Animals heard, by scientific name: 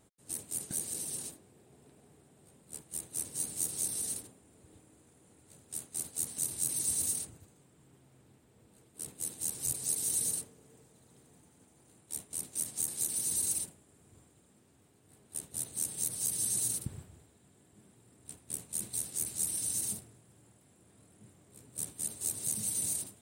Chorthippus dorsatus